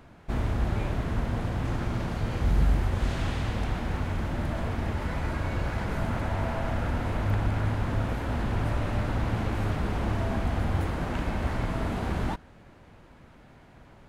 0328 Crossroads at night Naebang
Crossroads at night. Traffic and some music and people in the background.
20120624
bus, field-recording, horn, korea, motorbike, seoul, traffic